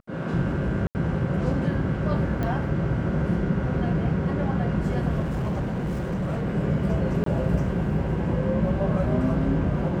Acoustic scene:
subway